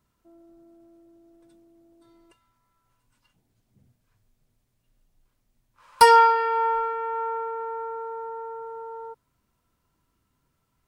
Psaltery Sounds
This is a mono recording of a Psaltery. This was recorded as-found with no tuning or cleaning done to the instrument. It is a series of single tones followed by two note chords. Dissonant and full of texture.
long-release, strings, pasltery, classical, chords, medieval, instrument